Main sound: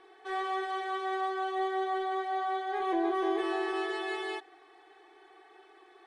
saxophone